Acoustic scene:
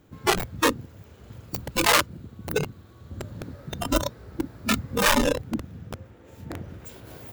residential area